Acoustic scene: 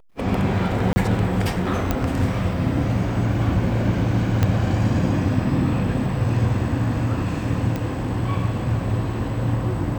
elevator